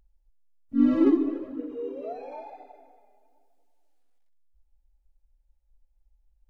odd pulse 1
An odd game sound/pulse.
game, ping, pulse